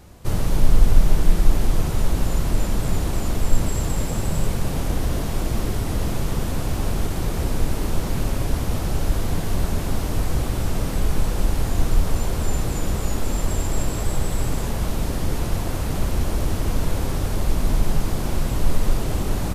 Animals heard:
Golden-crowned Kinglet